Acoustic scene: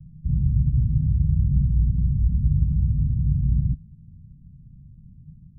street